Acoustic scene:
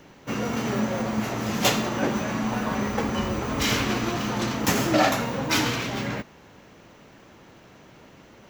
cafe